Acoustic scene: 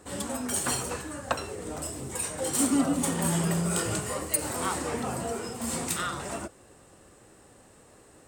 restaurant